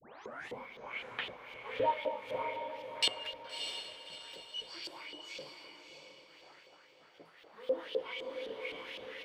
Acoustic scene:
elevator